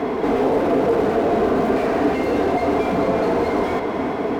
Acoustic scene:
subway station